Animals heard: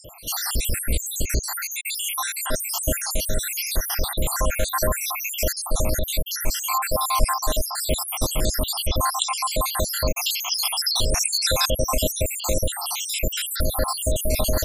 Ovenbird, Red-eyed Vireo